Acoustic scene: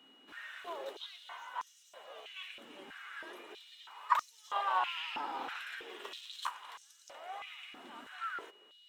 park